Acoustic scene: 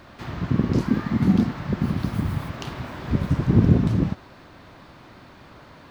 residential area